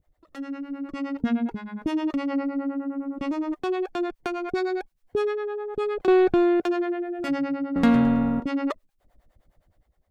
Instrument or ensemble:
acoustic guitar